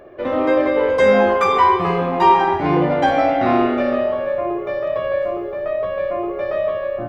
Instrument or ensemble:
solo piano